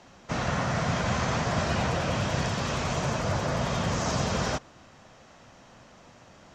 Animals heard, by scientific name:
Tettigettalna argentata